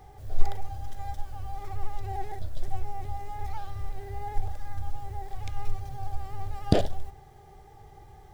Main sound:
mosquito